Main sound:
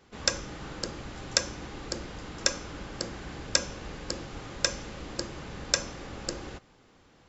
valve